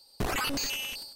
Computer Breaking Sound
Sound of a computer, robot, or machine breaking. Made with Bfxr